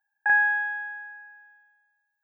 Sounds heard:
piano, keyboard (musical), musical instrument, music